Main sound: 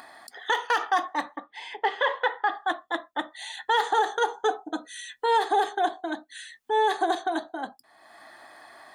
laughter